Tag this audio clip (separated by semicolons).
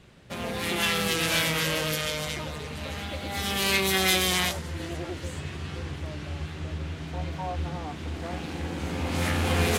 Atmosphere; Bikes; Drive; Engine; Field-Recording; Motorbikes; Noise; Outdoors; Race; Racing; Speed; Sport